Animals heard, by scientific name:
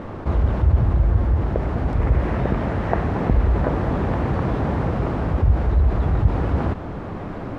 Cicadetta cantilatrix